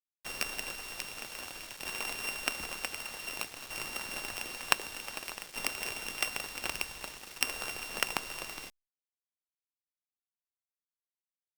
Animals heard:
Iiwi, Omao